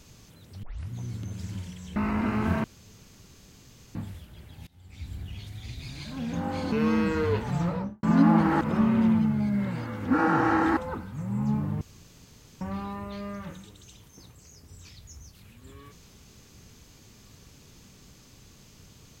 Amb cow dogs cowboy gaucho ST
Herd of cows, with gauchos cowboys whistling and dogs barking.
cowboys, cows, dogs, herd